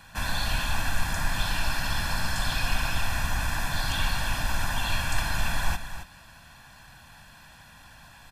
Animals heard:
Eastern Chipmunk, Pine Warbler, Red-eyed Vireo